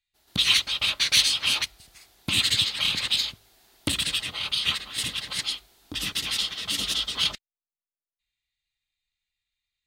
sharpie writing on a paper